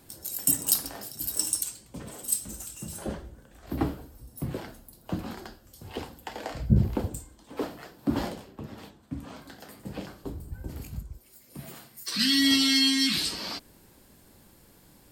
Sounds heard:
footsteps, keychain, phone ringing